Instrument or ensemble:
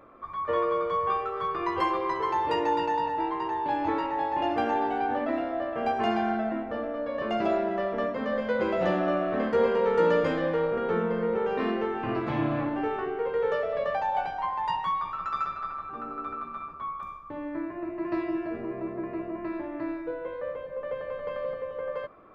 solo piano